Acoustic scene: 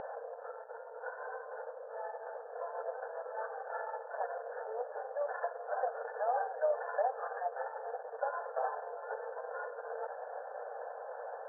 car